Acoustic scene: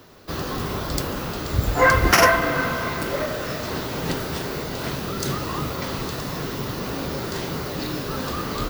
park